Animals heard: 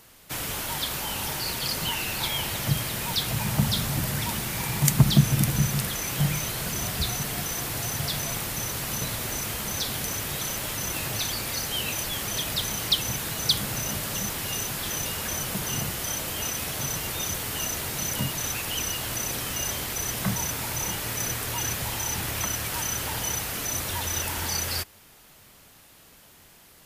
Scarlet-chested Sunbird